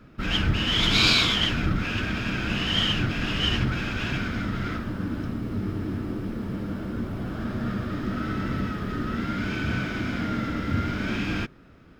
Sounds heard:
wind